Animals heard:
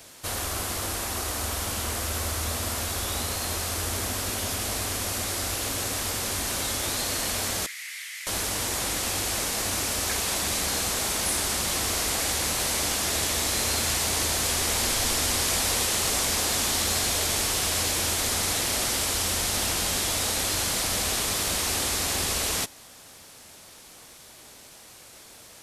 Eastern Wood-Pewee